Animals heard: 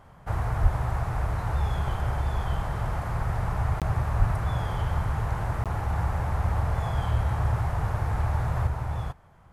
Blue Jay